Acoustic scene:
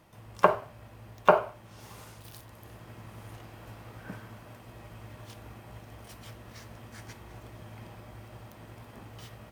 kitchen